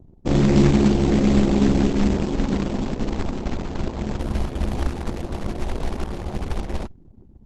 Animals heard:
Ovenbird, Red-breasted Nuthatch